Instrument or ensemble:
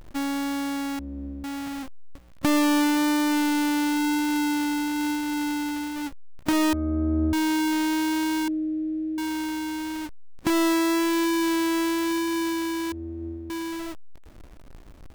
electric guitar